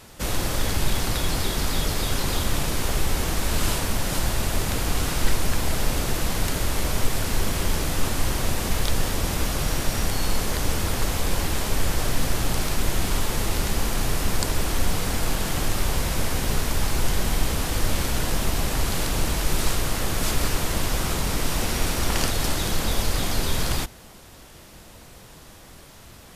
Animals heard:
Black-throated Green Warbler, Ovenbird